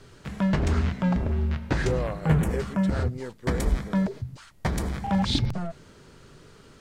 i downloaded and threw together the following samples:
as-well as, my voice, and some beat.
"what if you died everytime your brane gru?"
sorry to "drogue"? i had trouble finding you on here to thank you for your sample.
..and i forgot to put this in the remix tree, if anyone knows how to help me.
brain, remix, loop